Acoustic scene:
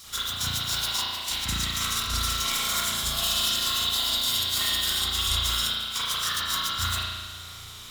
restroom